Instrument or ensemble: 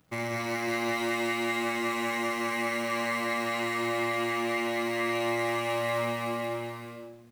cello